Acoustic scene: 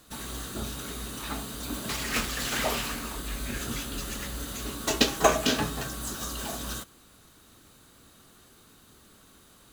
kitchen